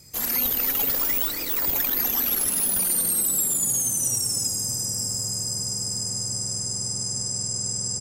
A piercing scifi effect drone.